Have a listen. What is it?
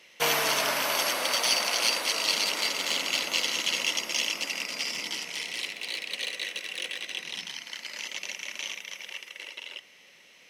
Fein angle grinder 125mm (electric) turned on, running freely and slowing down.